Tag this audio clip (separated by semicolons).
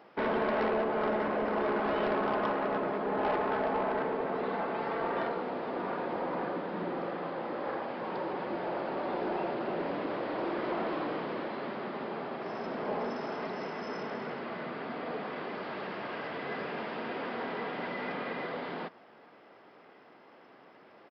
London; Park; Field-Recording